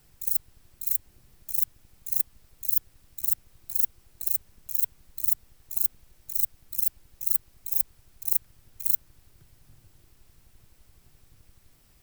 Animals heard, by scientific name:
Metrioptera brachyptera